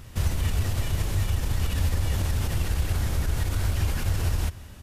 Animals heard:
Red-breasted Nuthatch, Unknown